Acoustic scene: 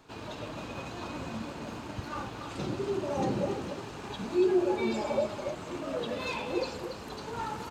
residential area